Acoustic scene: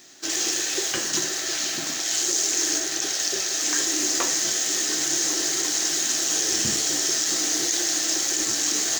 restroom